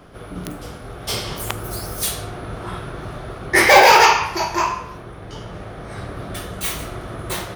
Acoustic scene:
elevator